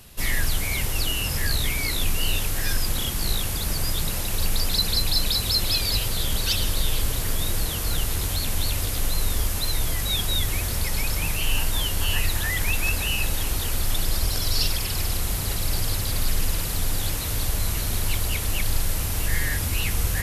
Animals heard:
Eurasian Skylark, Hawaii Amakihi, Red-billed Leiothrix, Warbling White-eye